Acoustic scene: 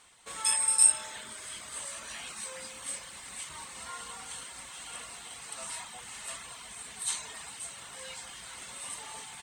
cafe